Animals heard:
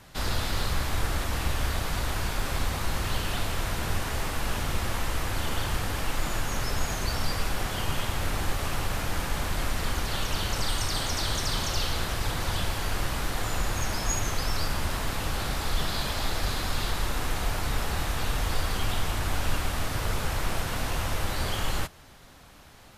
Brown Creeper, Ovenbird, Red-eyed Vireo